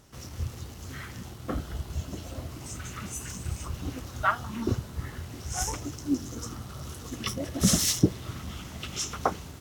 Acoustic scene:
subway